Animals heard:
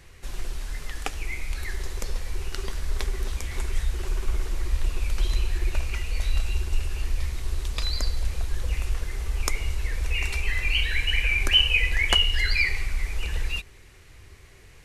Hawaii Amakihi, Red-billed Leiothrix, Warbling White-eye